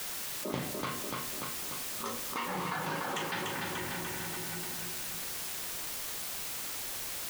1970 VW Bug trunk lid
Opening and closing the engine compartment lid.
Bug, car, close, hinge, old, trunk, VW